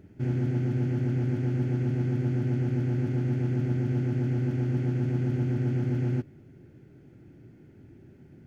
Quiet Car Motor
The sound of a newer car in idle